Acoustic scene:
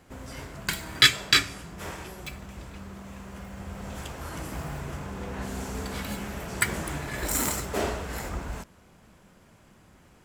restaurant